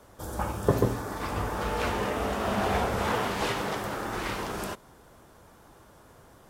Preparing water for tea
Recording of ne filling a steel bowl in the kitchen.
Recorded using Rode fly mic connected to Samsung s9e.
filling, stove, sink, Tap, water, steel, Kitchen, bowl, running